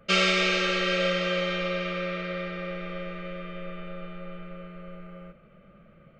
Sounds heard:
gong, percussion, musical instrument, music